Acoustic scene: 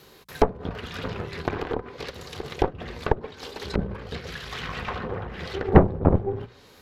kitchen